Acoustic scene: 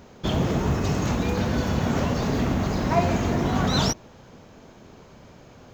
park